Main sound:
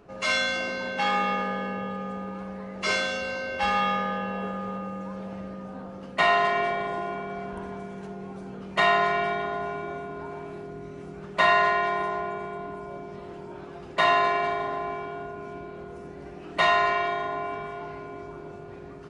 bell